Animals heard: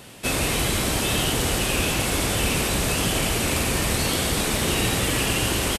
Scarlet Tanager